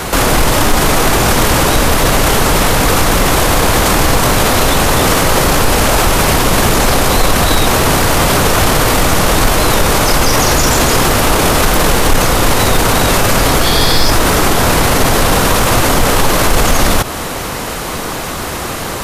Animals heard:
Mountain Chickadee, Warbling Vireo, Wilson's Warbler